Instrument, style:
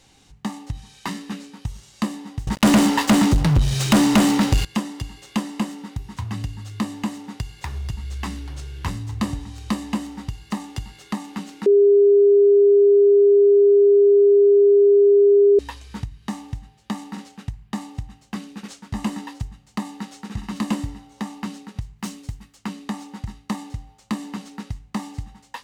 drum kit, latin